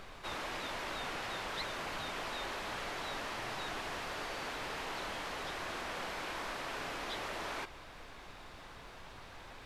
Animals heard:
American Pipit, Clark's Nutcracker, Gray-crowned Rosy-Finch, White-crowned Sparrow